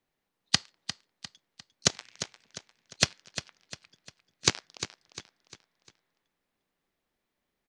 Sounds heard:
fire